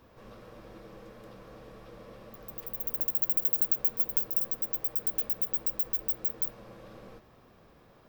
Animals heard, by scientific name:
Isophya rectipennis